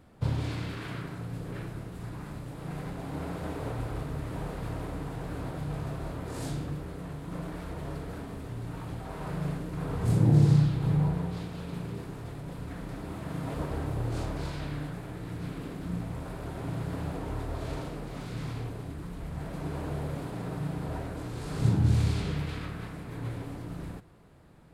I recorded the weird sound coming from a street underground box/pipe pumping water nearby my place. Not sure how to explain it in english.